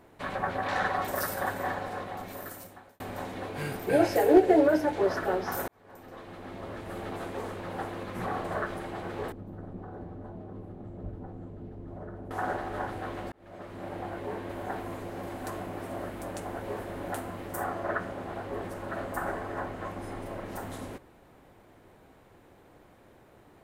Sounds of a roulette and typical sounds of bets. Gameroom